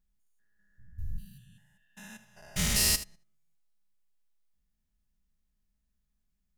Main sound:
sneeze